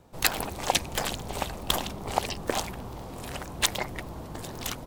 Wet Steps on Liquid and Dirt
dirt, feet, foley, foot, foots, footstep, footsteps, liquid, run, running, step, steps, walk, walking, water, wet